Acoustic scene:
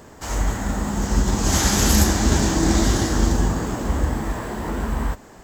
elevator